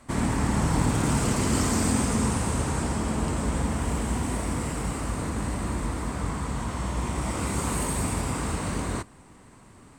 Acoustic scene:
street